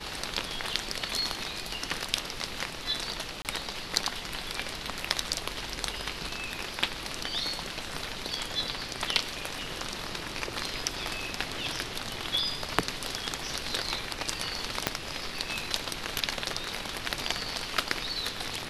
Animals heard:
Hawaii Akepa, Iiwi